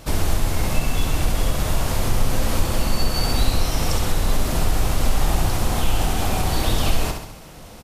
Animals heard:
Black-throated Green Warbler, Hermit Thrush, Scarlet Tanager